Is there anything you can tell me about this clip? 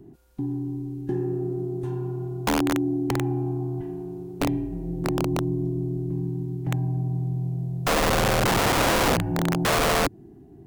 Large Indonesian Gong
Gong, Indonesian, large